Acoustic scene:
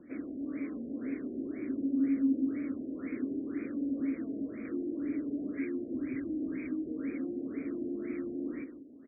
subway station